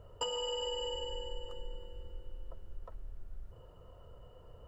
Toy records#17-B3-03
Complete Toy Piano samples. File name gives info: Toy records#02(<-number for filing)-C3(<-place on notes)-01(<-velocity 1-3...sometimes 4).
Enjoy!
toypiano, toy, hifi, samples, sample, studio, instrument